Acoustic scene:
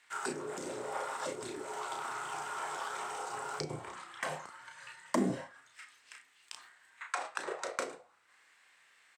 restroom